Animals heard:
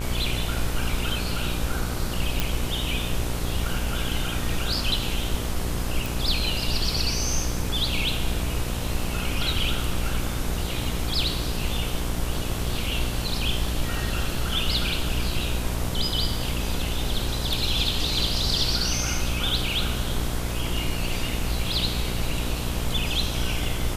American Crow, Black-throated Blue Warbler, Eastern Wood pewee, Ovenbird, Red-eyed Vireo, Wood Thrush